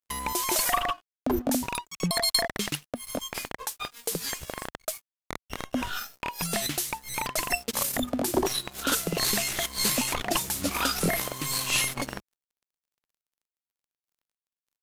VCV Rack patch